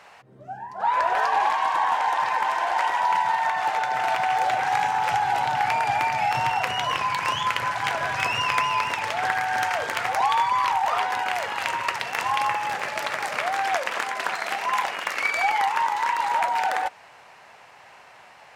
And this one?
Applause, enthusiastic, with cheering and some foot stamping 2
applause, Audience, cheering, enthusiastic, foot, people, stamping